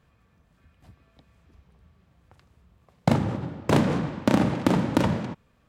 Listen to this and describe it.
Fireworks by a fiesta in la Instinción, Almería
boom, explosion, fiesta, fire-crackers, firecrackers, fire-works, fireworks, rocket, rockets, village